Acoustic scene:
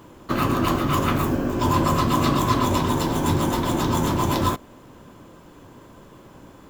restroom